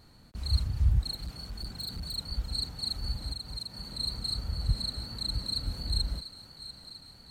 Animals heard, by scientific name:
Gryllus campestris